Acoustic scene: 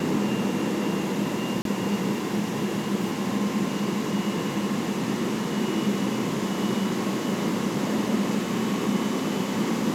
subway